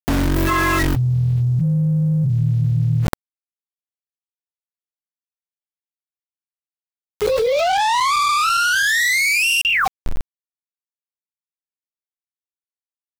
aphex twin inspired bass sample